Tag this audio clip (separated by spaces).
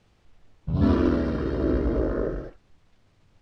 Roar Zombie Monster Horror Zombies